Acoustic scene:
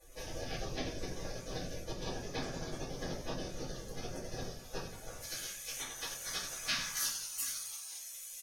kitchen